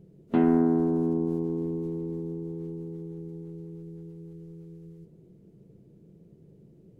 E, on a nylon strung guitar. belongs to samplepack "Notes on nylon guitar".
e, guitar, music, note, nylon, string, strings